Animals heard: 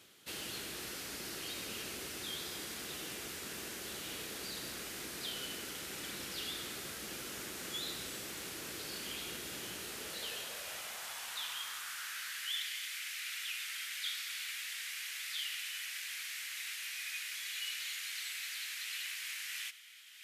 Blue-headed Vireo, Golden-crowned Kinglet, Ovenbird, Red-eyed Vireo, Wood Thrush